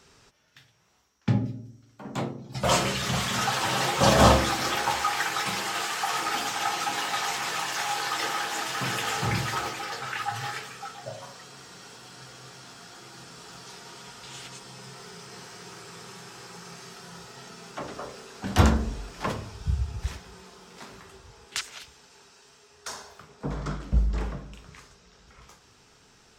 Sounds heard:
door open close, footsteps, light switch, toilet flushing